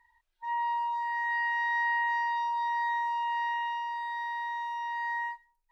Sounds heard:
wind instrument and woodwind instrument, musical instrument, music